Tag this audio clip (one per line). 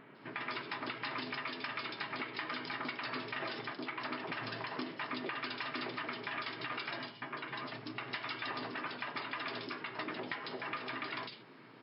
pipe
rustle
squeek